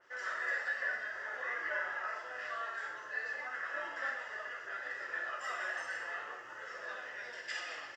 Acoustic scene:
crowded indoor